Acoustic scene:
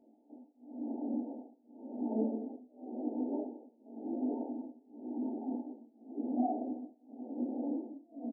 park